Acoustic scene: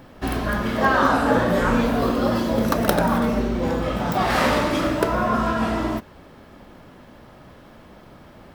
cafe